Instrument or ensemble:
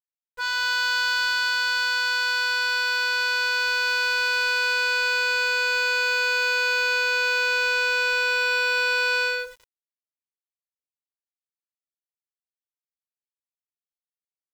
accordion